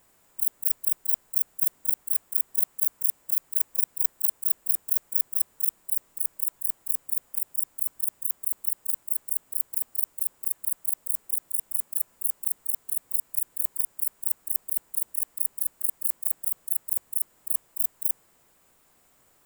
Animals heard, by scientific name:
Tettigonia hispanica